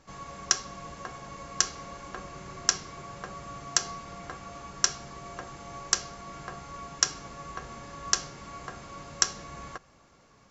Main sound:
valve